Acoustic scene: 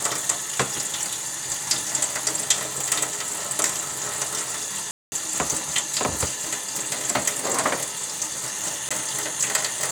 kitchen